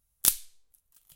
Small twig being snapped in two. Recorded on a Zoom H4N using the internal mics.